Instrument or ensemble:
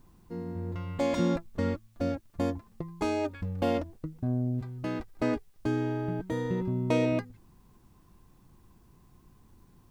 acoustic guitar